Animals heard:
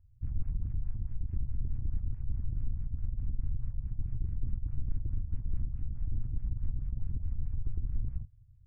Black-throated Green Warbler, Ovenbird, Red-eyed Vireo